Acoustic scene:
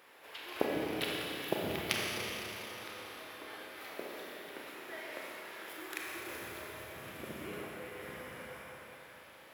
residential area